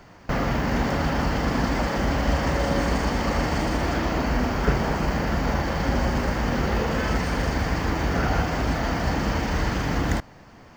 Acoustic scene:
residential area